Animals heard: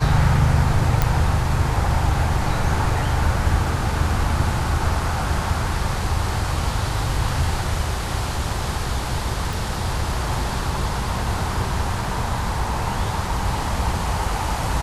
Ovenbird